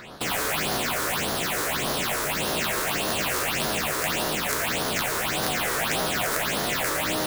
Urheilukilpailut, yleisurheilu, kannustava yleisö / Large, supportive crowd, sports competition, athletics, audience cheering and clapping rhytmically in the stadium, some horns
Yleisön rytmikästä kannustusta ja taputusta stadionilla, torvia. (EM 1994, Helsinki).
Paikka/Place: Suomi / Finland / Helsinki, Olympiastadion
Aika/Date: 07.08.1994
Athletics, Audience, Cheer, Clap, Crowd, Field-Recording, Finland, Finnish-Broadcasting-Company, Huuto, Ihmiset, Kannustus, Katsomo, Kilpailut, Kisat, Noise, People, Soundfx, Sports, Spur, Suomi, Taputus, Tehosteet, Urge, Urheilu, Urheilukisat, Yle, Yleisradio